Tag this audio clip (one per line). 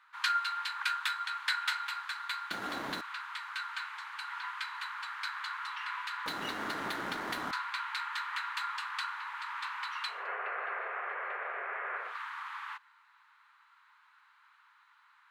ambience
flagpole